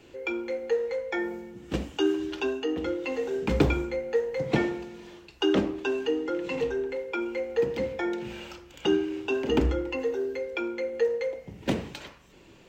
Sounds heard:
phone ringing, wardrobe drawer open close